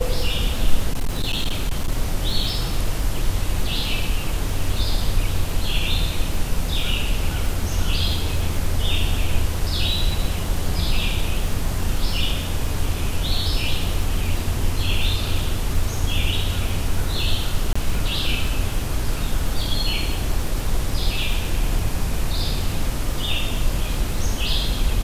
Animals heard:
American Crow, Red-eyed Vireo